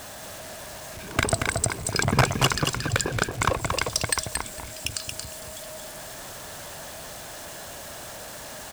Glass of Ice Cold Soda
I made this noise by swishing my soda glass around. The ice in it made the clinking noise.
Noise, Glass, Soda, Clinking, Liquid